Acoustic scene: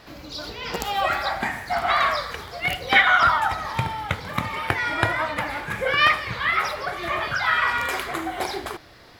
park